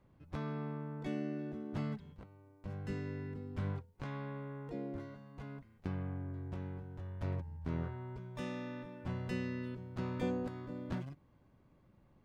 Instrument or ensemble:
acoustic guitar